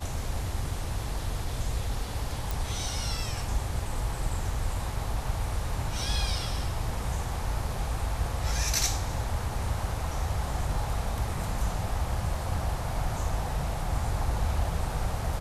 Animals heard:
Gray Catbird